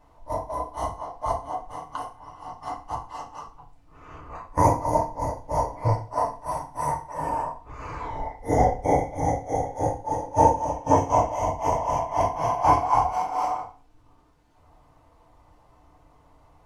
Monstrous Laugh
creepy, disturbing, evil, evil-laugh, evil-laughing, ghostly, haunting, horror, laughing, scary, scary-laugh, villain-laugh